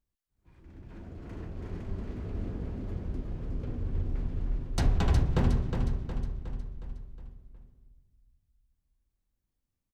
thin metal sliding door close shut
thin metal sliding door closing shut normal